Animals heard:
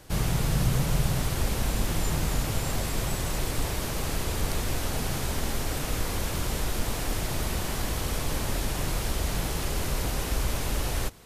Golden-crowned Kinglet